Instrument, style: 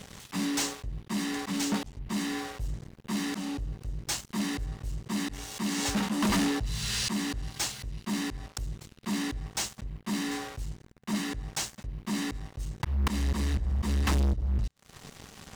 drum kit, rock